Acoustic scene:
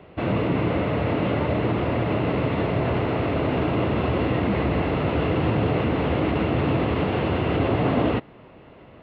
subway